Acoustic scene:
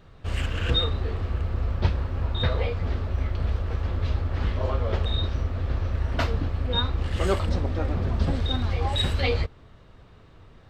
bus